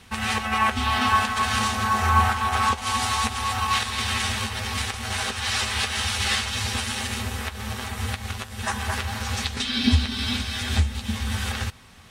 Single guitar chord fades out over a monolake-esq background. Background is spectrally processed record crackle, slight movement between channels. Sample ends with two drum hits.